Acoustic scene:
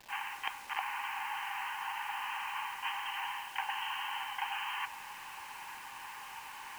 street